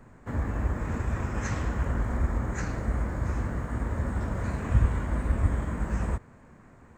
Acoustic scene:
residential area